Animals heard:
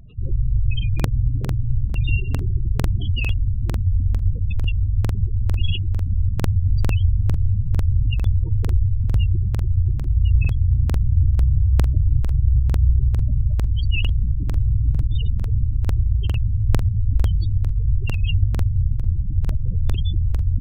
Red-eyed Vireo